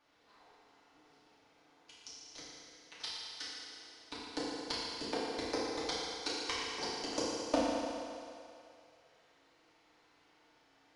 Dedos Percutiendo
Field recording of my fingers
field, fingers, percussion, recordings